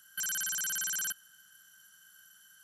digital typing
This sound I created in 2017 for one of the projects for the appearance of the text. Sound was created in FL Studio.
keystroke, typewriter, clicks, typing, keyboard, fx, beep